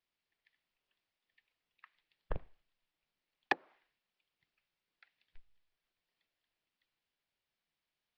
Field recording from an island just outside Helsinki, Finland. Ice is almost melted, just thin layers left.. It was a sunny day so ice kept craking, some light waves. Almost no wind.
Hydrophone -> Tascam HD-P2, light denoising with Izotope RX7
ice, field-recording, craking